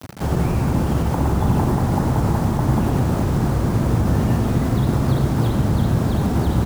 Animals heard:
Eastern Wood pewee, Ovenbird, Red-eyed Vireo